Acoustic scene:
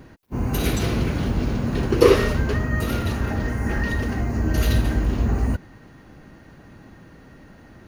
cafe